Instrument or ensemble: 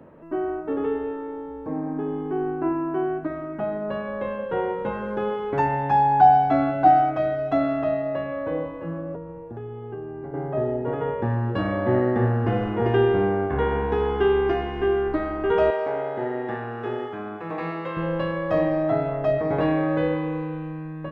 solo piano